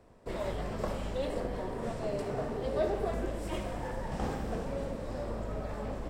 Ambience of the arrivals area in an airport. Recorded with the Marantz PMD 661 MKII internal stereo mics.
ambient, people, soundscape, airport, terminal, general-noise, field-recording, ambience, aeropuerto, ambiance, atmosphere, arrivals